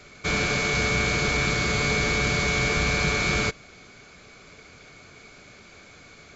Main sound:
pump